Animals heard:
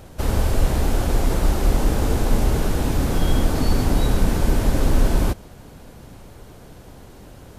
Hermit Thrush